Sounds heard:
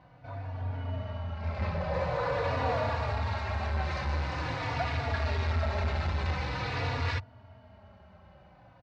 truck, motor vehicle (road), vehicle